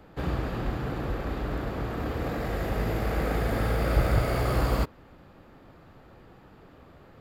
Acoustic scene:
street